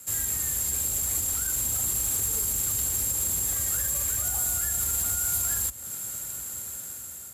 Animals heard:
Gray-headed Chachalaca, Long-tailed Manakin